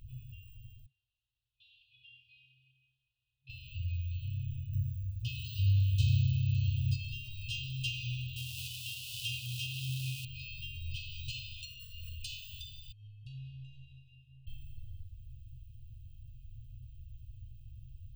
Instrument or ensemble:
solo piano